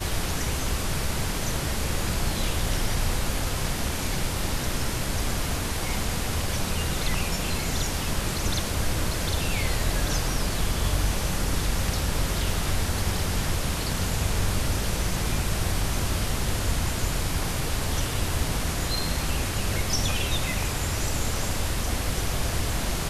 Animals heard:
Buff-throated Saltator, Long-tailed Manakin, Yellow-crowned Euphonia